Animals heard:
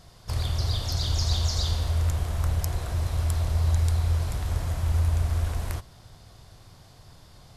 Ovenbird